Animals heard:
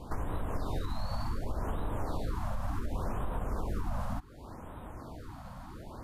Eastern Phoebe, Eastern Wood pewee, Red-eyed Vireo